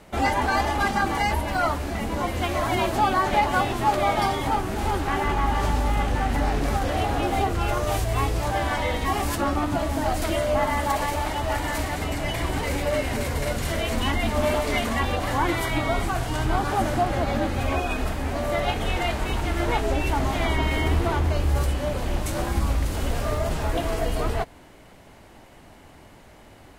market ext produce and stuff street corner women repeating items selling spanish and quechua with medium nearby traffic Cusco, Peru, South America
spanish, ext, Peru, corner, produce, quechua, street, America, South, market, women